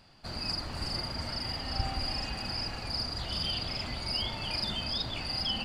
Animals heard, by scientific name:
Gryllus campestris